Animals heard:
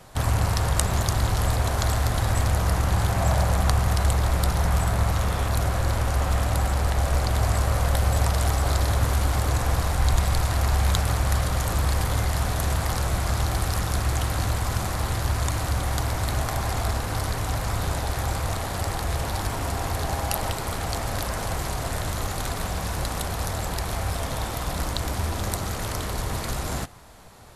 Black-capped Chickadee